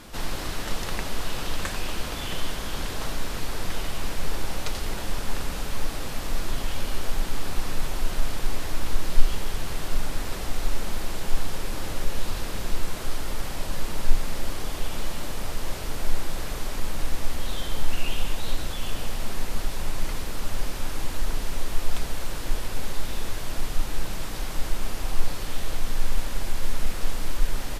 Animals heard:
Scarlet Tanager